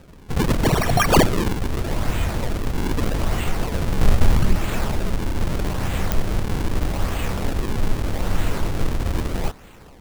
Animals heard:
Black-throated Green Warbler, Eastern Wood pewee, Tufted Titmouse, Winter Wren